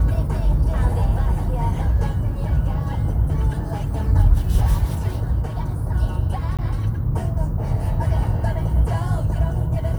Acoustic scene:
car